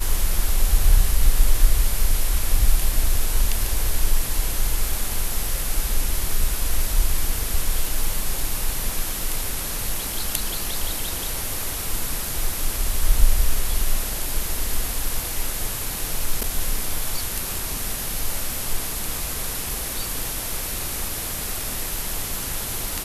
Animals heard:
Hawaii Amakihi